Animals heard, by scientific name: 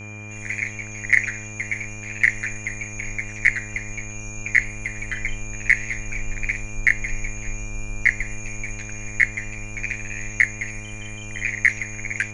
Leptodactylus podicipinus, Pithecopus azureus